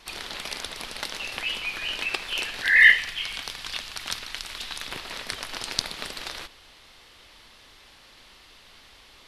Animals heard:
Omao, Red-billed Leiothrix